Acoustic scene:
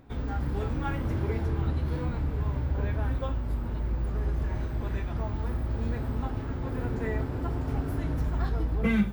bus